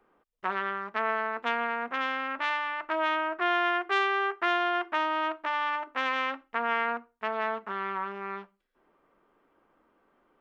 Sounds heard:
trumpet, brass instrument, musical instrument, music